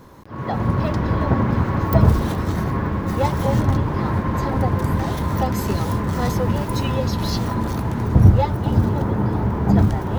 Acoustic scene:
car